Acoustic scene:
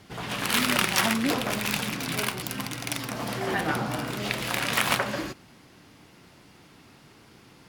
crowded indoor